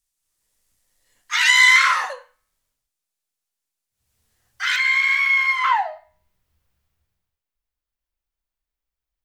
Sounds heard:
screaming, human voice